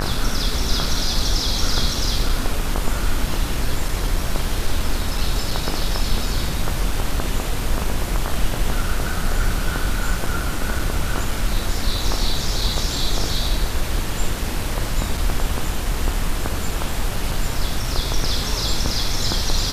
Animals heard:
American Crow, Ovenbird